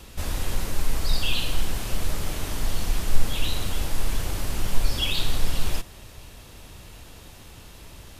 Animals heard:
Ovenbird, Red-eyed Vireo